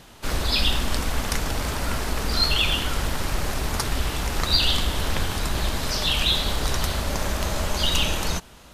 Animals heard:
Black-and-white Warbler, Red-eyed Vireo